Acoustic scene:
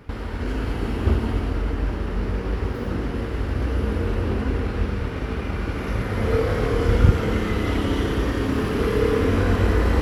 street